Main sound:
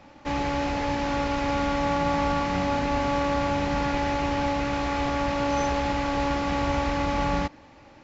fan